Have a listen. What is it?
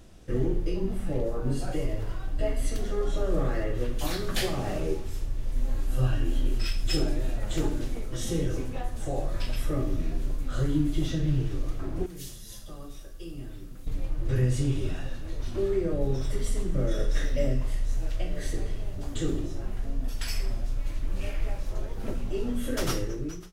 Manaus Airport
Brazil, Manaus
airport august 2002,cafeteria in the waiting lounge,computerized voice
announcing arrivals and departs of flights in Portuguese, Spanish and
English.DAT-recorder,
voice, airport, computer, loudspeaker, holiday, brazil, human